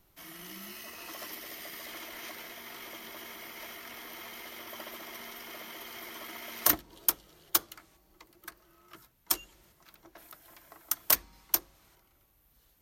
Loading a cassette to a vintage vcr (VHS) recorder. Plastic and mechanical sound